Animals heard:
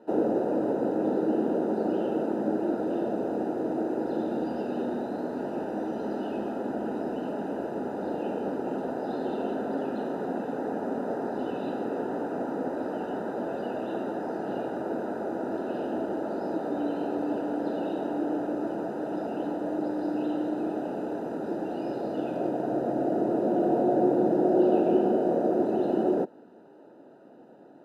Black-throated Green Warbler, Eastern Phoebe, Eastern Wood pewee, Red-eyed Vireo, Scarlet Tanager